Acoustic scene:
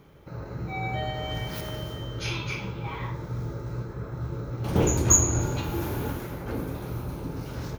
elevator